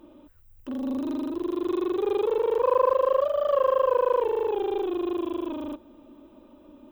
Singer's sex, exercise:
female, scales